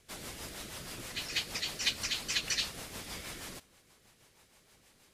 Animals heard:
Brown Babbler